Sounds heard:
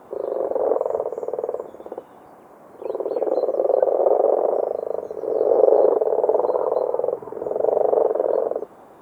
frog, wild animals, animal